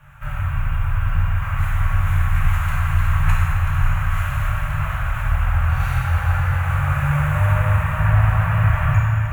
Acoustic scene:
car